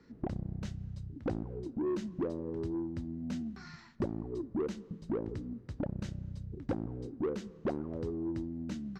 37987__sapht__
40849__simon-lacelle__hip-hop-drum-beat
contained in this loop added wah distort bass